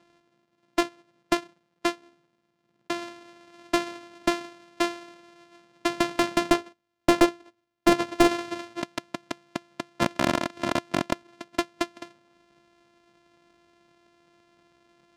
Formatted for use in the Makenoise Morphagene eurorack module. These live acoustic recordings i made with a Sony PCM M10 around my house / farm in Thailand. They concentrate on the percussive hits, scrapes, cuts, frogs, insects, water wells, metal farm things, gongs, railings, fans, crushed snail shells, creaks, dogs, drips and clicks. Useful for musique concrete artists.